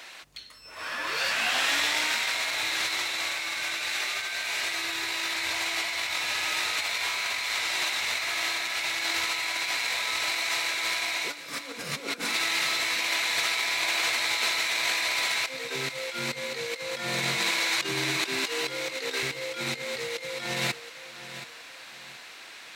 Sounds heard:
phone ringing, vacuum cleaner